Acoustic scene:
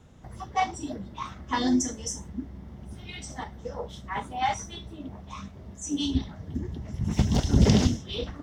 bus